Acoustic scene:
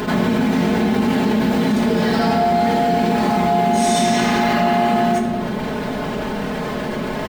subway station